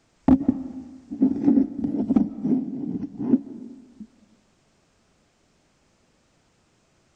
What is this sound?
Stone Metal Dragging
Rock and metal scraping and dragging along.
metal, rocks